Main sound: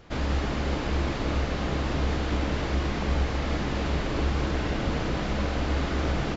fan